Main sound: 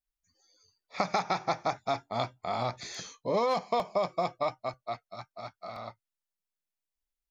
laughter